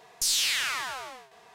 sfx-fuzz-sweep-1
Made with a KORG minilogue
effect, fx, synthesizer, game, sfx, sound